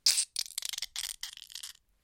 Squlelch Crackle
Squelchy beatbox crackle
beatbox, dare-19, creative, hit